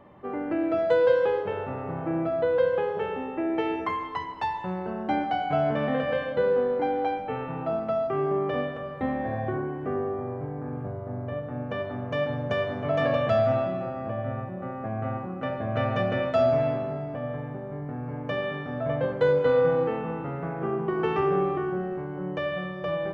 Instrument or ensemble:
solo piano